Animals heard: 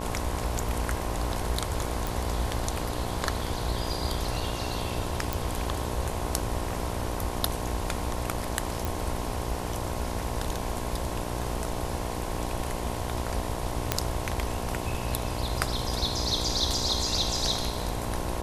Ovenbird